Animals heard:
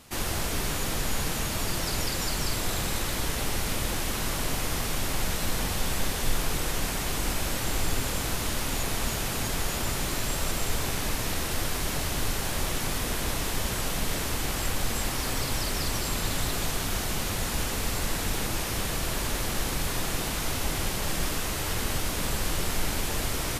Golden-crowned Kinglet, Mountain Chickadee, Yellow-rumped Warbler